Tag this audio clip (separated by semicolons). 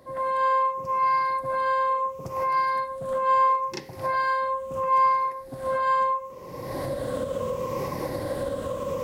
note; organ